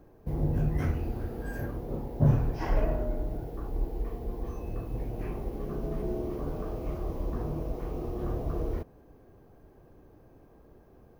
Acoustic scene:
elevator